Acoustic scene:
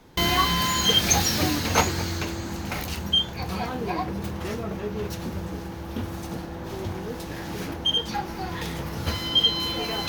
bus